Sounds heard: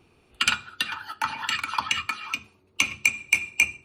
cutlery dishes